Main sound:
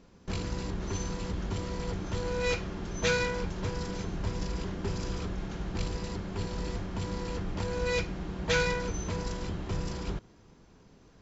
slide rail